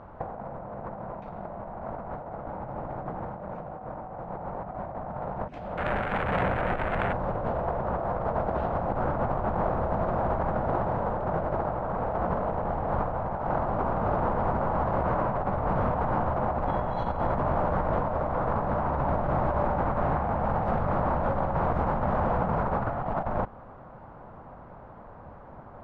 skyline highway traffic distant far or nearby haze from campground with distant truck engine breaks and indistinct campground activity
skyline, highway, traffic, haze, far, campground, distant